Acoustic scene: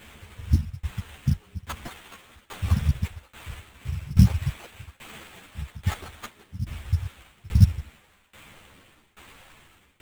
park